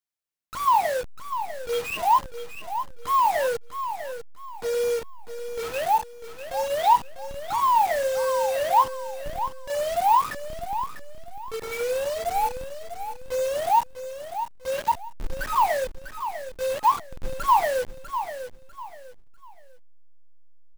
Slide whistle 2
More slide whistle sounds. This time some quicker "up" sounds and a longer wobble sound at the end
slide, whistle, wobble